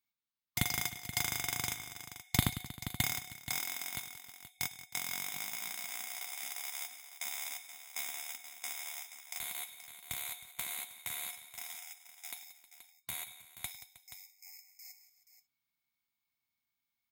Taser/High Voltage discharge in glass tube
after recording a video (high voltage sparks in chlorine gas) i decided to upload these sweet sounds here
Oh and the video FAILED, on color change occurred
arc, electric, electricity, high-voltage, ozone, plasma, shock, spark, taser, zap